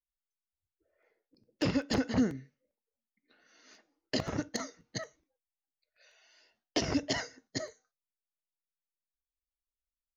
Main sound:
cough